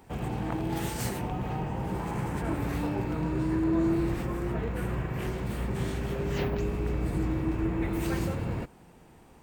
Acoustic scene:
subway